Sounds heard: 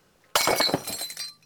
shatter, glass